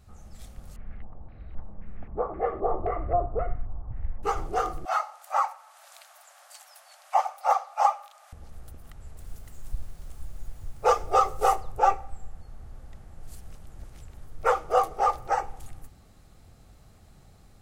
An insisting and annoying dog recorded in a forrest in Aarhus. Recorded both close and from a distant.